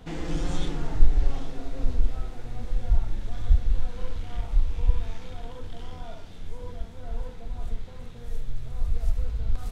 Karting.CCaroya.Mayo2010.2Race.061.1rstJumpStart
125Kph/78MPH,18.000rpm
race, field-recording, racing, go-karts, circuito-valentin-lauret, sound, karting, argentina, broadcasting, birds, colonia-caroya, footsteps, voice, engine, accelerating, revving, nature, wind, zoomh4, outdoors, noise, cordoba